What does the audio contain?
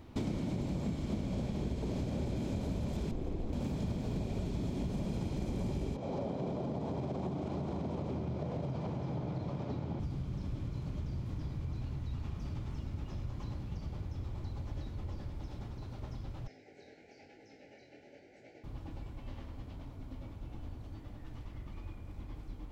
Steam-Train Molli passes through without whistle
This is passing through recording of steamtrain Molli (Germany)...
recorded on zoom H2 with buildin microphones
cut ´n fades Audacity
Steam, Train, Molli